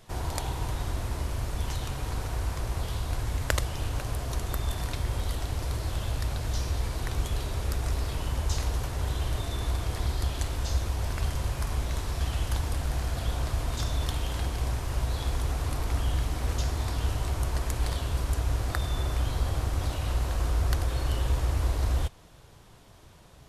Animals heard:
Black-capped Chickadee, Red-eyed Vireo, unidentified bird